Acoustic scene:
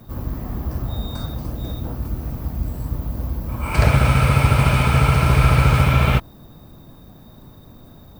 residential area